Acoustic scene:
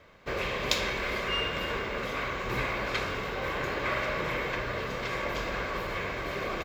subway station